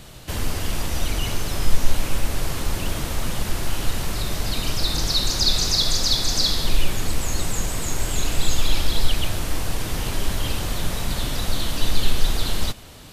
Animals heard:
Black-and-white Warbler, Black-throated Green Warbler, Mourning Warbler, Ovenbird, Red-eyed Vireo